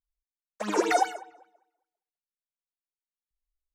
explosion beep kick game gamesound click levelUp adventure bleep sfx application startup clicks